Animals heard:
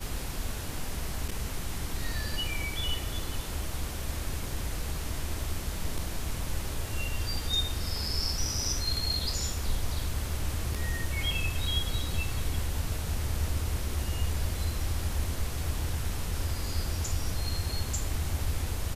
Black-throated Green Warbler, Hermit Thrush, Ovenbird